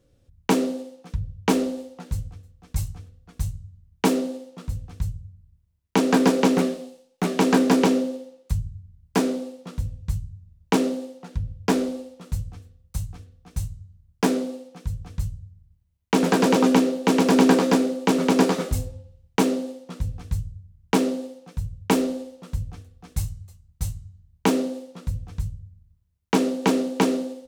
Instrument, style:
drum kit, hiphop